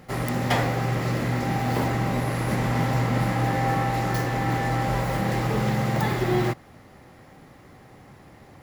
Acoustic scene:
cafe